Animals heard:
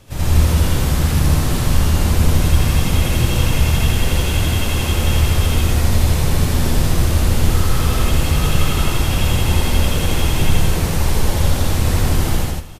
American Crow, Red-breasted Nuthatch